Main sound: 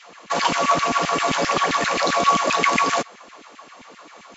pump